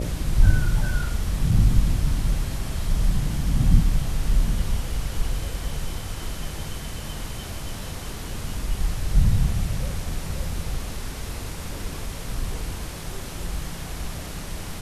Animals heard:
Long-tailed Manakin